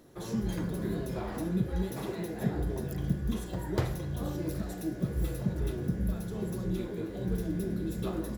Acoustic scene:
restaurant